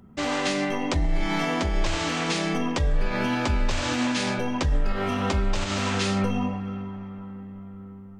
Sad Loop #1
A sad loop made in FL Studio. Sound inspired by Temple of the Dog's song "Hunger Strike".
version, temple-of-the-dog, beat, synth, loop, 90s, electronic, music, loops, arp, hunger-strike, relax, string, keys, arpeggio, violin, drums, hope, sad, sustain, sadness, chorus, song, hit, improvised